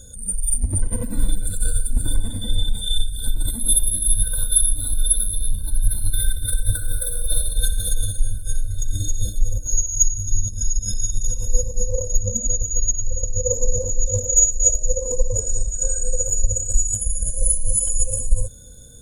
tonal drone with frequencies above the hearing range
this was created with reaktor 6, nested inside vcvrack (via the "host" module) run through various effects in vcv rack. i recommend that, in your daw of choice: pitch this down a couple octaves while running this through a frequency analyzer. watch how many notes and tones emerge into the range of hearing. you might need a high shelf eq on this as well as a slight high pass filter.
several use cases for this sound: in the background of a sci-fi video game. on your next ambient dark drone top 40 hit single. run through effects like granulators, pitch shifters and spectral distortions to make a crazy sound design sculpture.
drone, tones, experimental, vcvrack, ambient, soundscape, high-resolution, supersonic, hd, reaktor